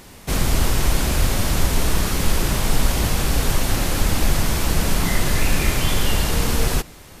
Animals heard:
Swainson's Thrush